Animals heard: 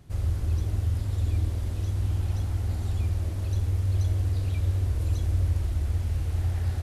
American Robin